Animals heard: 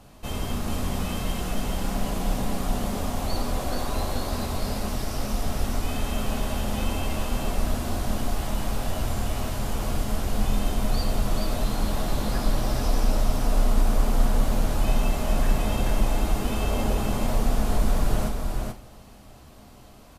Eastern Wood pewee, Northern Parula, Red-breasted Nuthatch